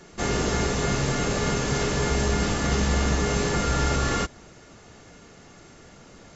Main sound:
fan